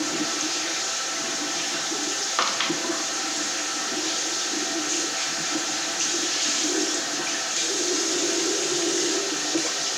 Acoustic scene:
restroom